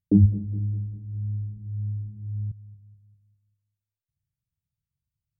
Big bass sound, with very short attack and big low end. High frequencies get very thin... All done on my Virus TI. Sequencing done within Cubase 5, audio editing within Wavelab 6.